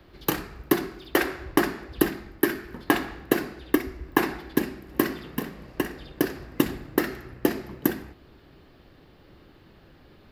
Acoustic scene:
residential area